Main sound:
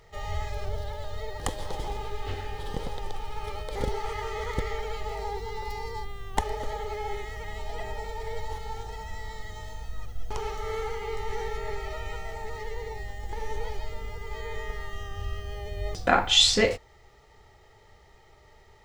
mosquito